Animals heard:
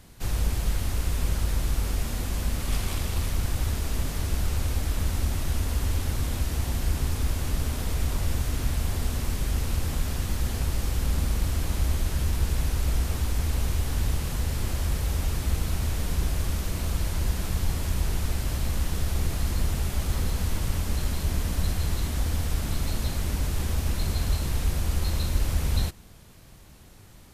Red Crossbill